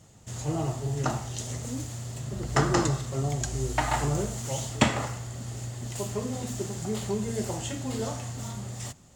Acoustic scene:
restaurant